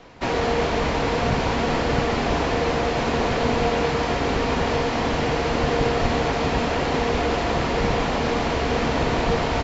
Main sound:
fan